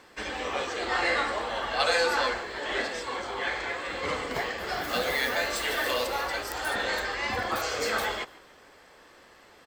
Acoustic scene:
cafe